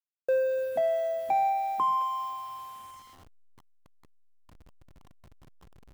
Tannoy chime 01
An imitation of a chime you might hear before an announcement is made.
chime, melody